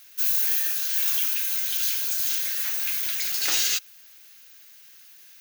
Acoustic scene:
restroom